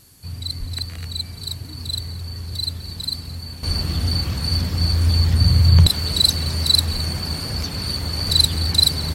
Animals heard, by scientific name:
Gryllus campestris